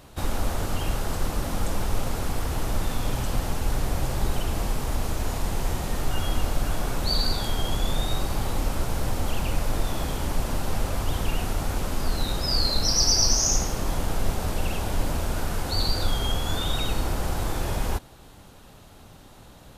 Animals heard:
Black-throated Blue Warbler, Blue Jay, Eastern Wood pewee, Hermit Thrush, Red-eyed Vireo